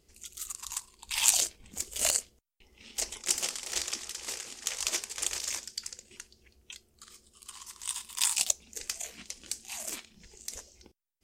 Taking snacks from the package and eating the snacks
bite, chips, crunch, eat, eating, feed, food, snack, snacks